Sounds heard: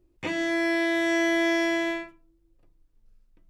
bowed string instrument, musical instrument, music